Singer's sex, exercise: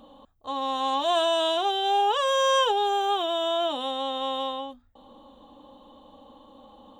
female, arpeggios